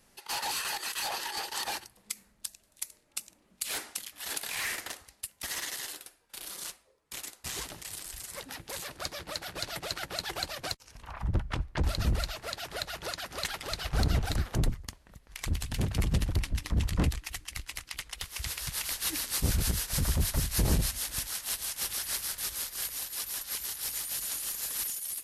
Belgian students from Stadspoortschool, Ghent used MySounds from French students to create this composition.